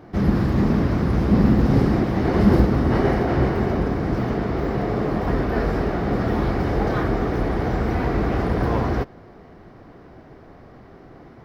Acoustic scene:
subway